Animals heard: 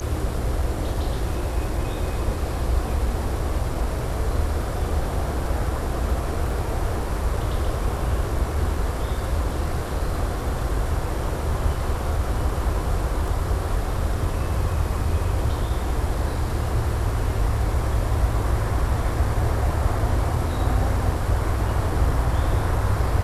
Tufted Titmouse